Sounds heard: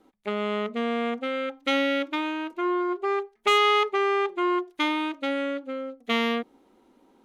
wind instrument and woodwind instrument, musical instrument, music